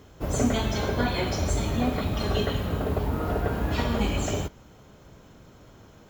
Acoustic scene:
subway station